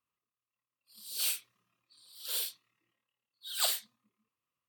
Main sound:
sniff